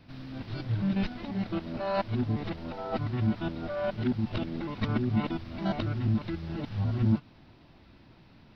sguenkine son3
Connect a microphone. Open AUDACITY. Press Break and Register. Direct the microphone above the guitar. Apply effect reverse. Change the tempo (100%)
guitar, speed